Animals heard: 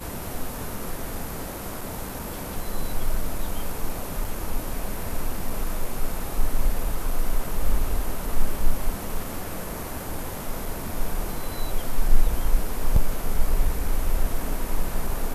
White-crowned Sparrow